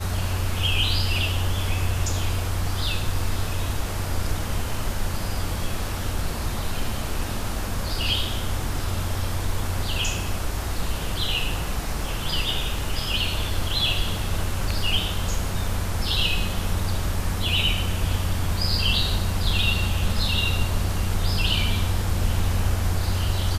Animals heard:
Red-eyed Vireo, Scarlet Tanager